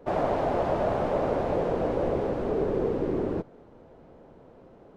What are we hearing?
A great sound that I produced in Audacity using the wah wah effect after using white noise. It sounds rather like a windy and stormy wind approaching!